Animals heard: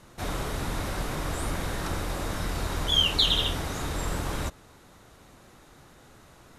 Golden-faced Tyrannulet